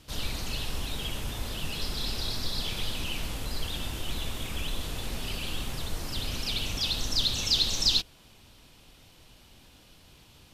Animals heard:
Mourning Warbler, Ovenbird, Red-eyed Vireo